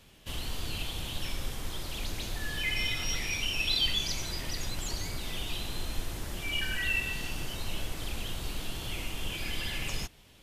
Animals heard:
Black-throated Green Warbler, Eastern Wood pewee, Red-eyed Vireo, Wood Thrush